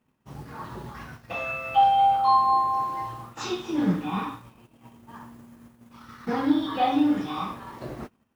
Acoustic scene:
elevator